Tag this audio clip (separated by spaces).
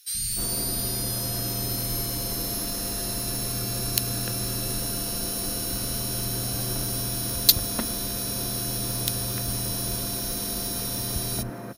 alien beam beep computer digital ground high-pitch interference laser problems sci-fi signal space spaceship stereo turning-on ufo